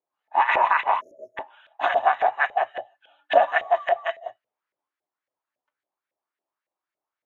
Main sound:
throat clearing